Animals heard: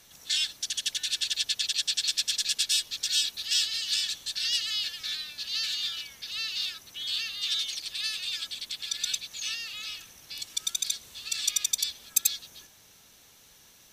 Egyptian Goose, Hadada Ibis